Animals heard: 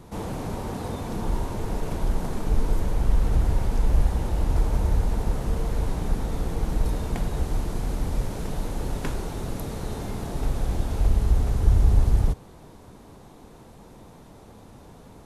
Red-winged Blackbird